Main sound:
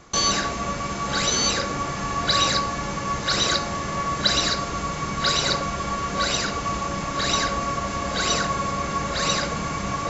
slide rail